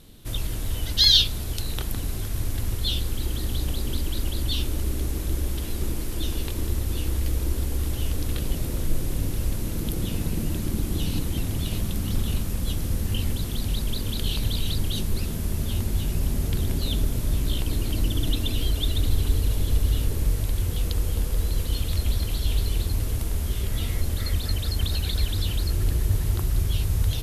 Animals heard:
Erckel's Francolin, Eurasian Skylark, Hawaii Amakihi